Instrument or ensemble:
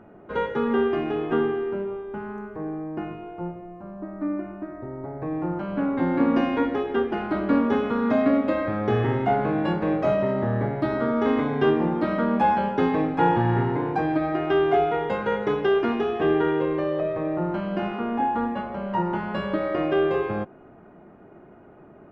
solo piano